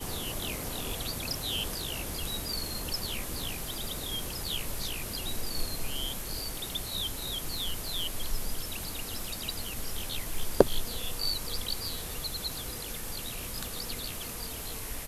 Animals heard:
Eurasian Skylark